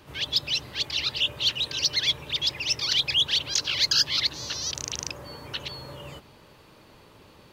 fog swallow08mar2005
violet-green-swallow, tachycineta-thalassina